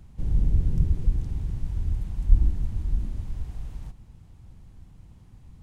Thunder and rain 09-11 2011
This recording is from day with heavy thunder. I didn't get it all, cause a few minutes earlier it was so close, that it actually killed my computer, while lightning traveled through my internet connection. No more wired network for me!
Recorded with a Sony HI-MD walkman MZ-NH1 minidisc recorder and two Shure WL183 mics.